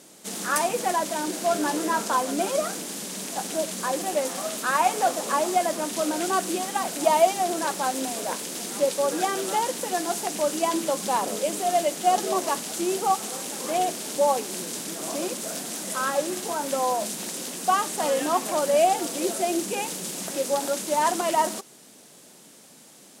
20160309 04.spanish.talk.n.rain
Noise of rain on pavement + talk from a guide explaining (in Spanish) a legend on the Iguazú waterfalls. PCM-M10 recorder, with internal mics. Recorded at Brazilian side of Iguazú waterfalls
female, field-recording, rain, Spanish, talk, tourists, voice